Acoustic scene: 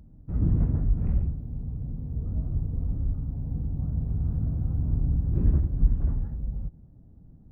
bus